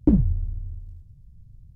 kick lowpassnoise2
I recorded these sounds with my Korg Monotribe. I found it can produce some seriously awesome percussion sounds, most cool of them being kick drums.
analog, bd, drum, filter, kick, low-pass, lpf, monotribe, noise, percussion